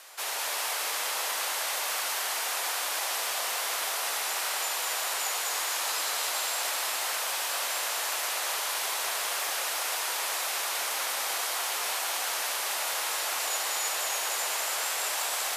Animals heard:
Golden-crowned Kinglet